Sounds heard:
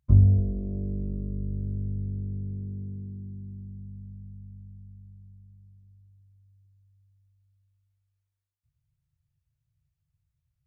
bowed string instrument, musical instrument, music